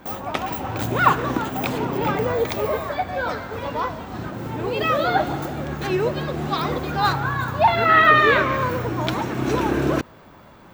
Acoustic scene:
residential area